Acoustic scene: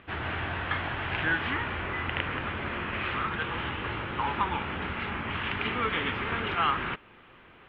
street